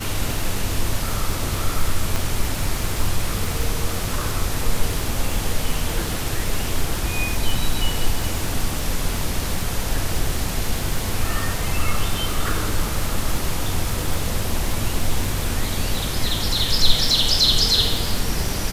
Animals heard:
American Crow, Hermit Thrush, Northern Cardinal, Northern Parula, Ovenbird